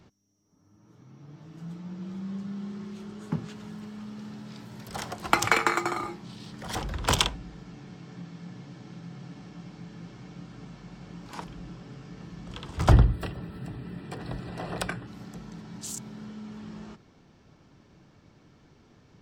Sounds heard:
coffee machine, window open close